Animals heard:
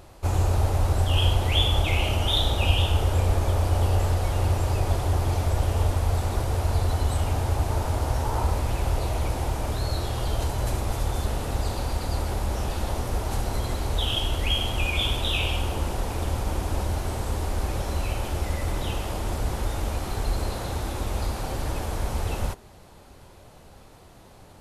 Eastern Wood-Pewee, Scarlet Tanager